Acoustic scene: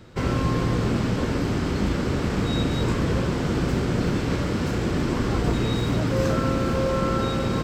subway